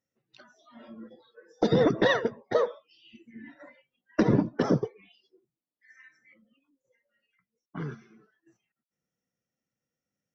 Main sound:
cough